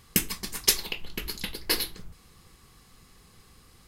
Loop2 006 Scratchy
I recorded myself beatboxing with my Zoom H1 in my bathroom (for extra bass)
This is a beatbox emulation of a rhythmic scratch. Loops at 120bpm but not perfectly.